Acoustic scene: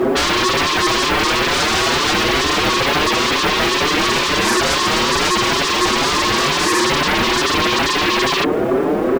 subway